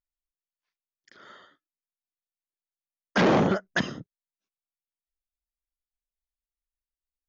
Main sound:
cough